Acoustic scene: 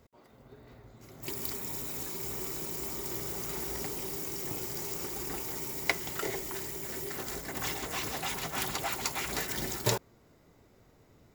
kitchen